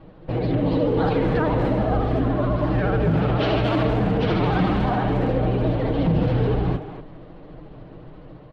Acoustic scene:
cafe